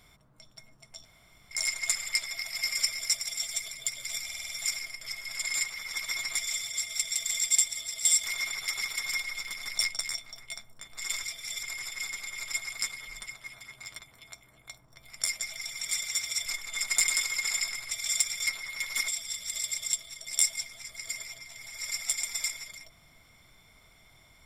A glass marble spun in a small clay pot.